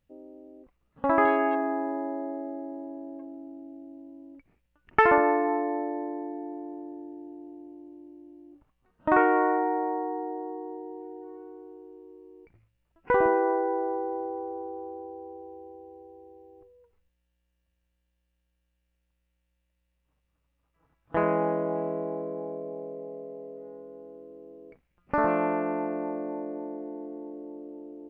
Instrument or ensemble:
electric guitar